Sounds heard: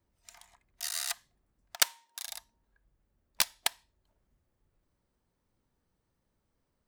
camera, mechanisms